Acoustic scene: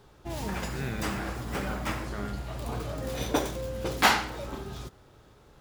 restaurant